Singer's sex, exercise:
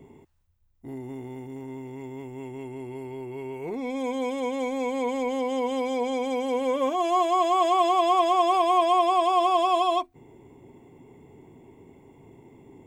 male, long tones